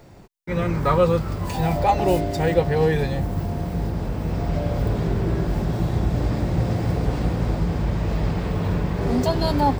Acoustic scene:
car